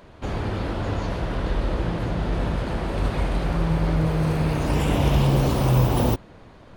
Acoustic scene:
street